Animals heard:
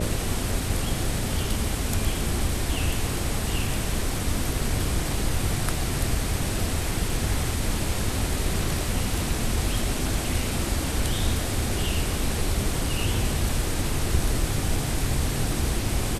Scarlet Tanager